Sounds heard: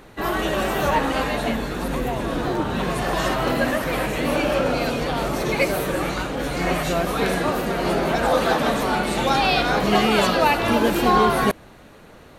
chatter, crowd, laughter, human group actions, human voice